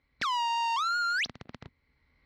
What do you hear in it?
Mute Synth HighPitch 007
A wobbling high pitch beep ending with clicking.
beep, click, clicking, high-pitch, Mute-Synth, wobbling